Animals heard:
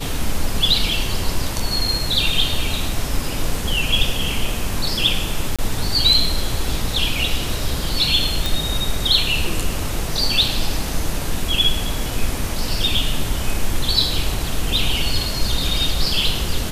Black-capped Chickadee, Chestnut-sided Warbler, Ovenbird, Red-eyed Vireo